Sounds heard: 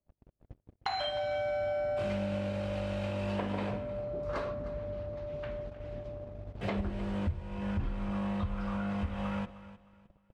bell ringing, coffee machine